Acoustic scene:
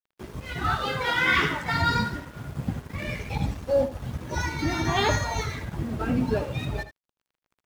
residential area